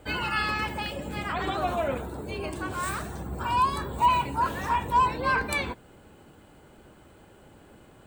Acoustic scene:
park